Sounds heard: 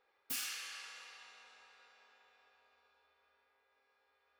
hi-hat, cymbal, percussion, musical instrument, music